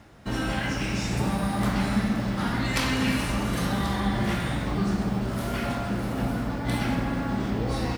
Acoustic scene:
cafe